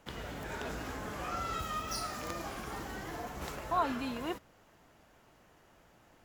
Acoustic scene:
crowded indoor